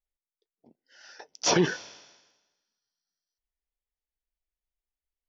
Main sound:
sneeze